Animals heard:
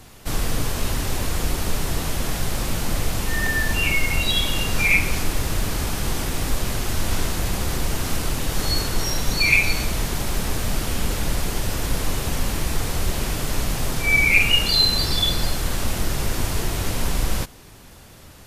Hermit Thrush, Veery